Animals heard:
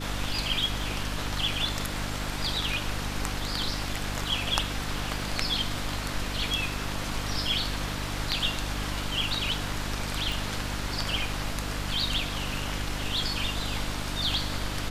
Red-eyed Vireo